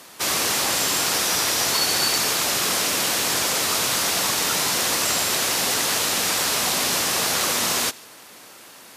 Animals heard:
Black-throated Green Warbler, Brown Creeper